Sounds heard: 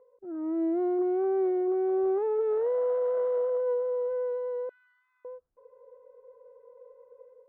singing, human voice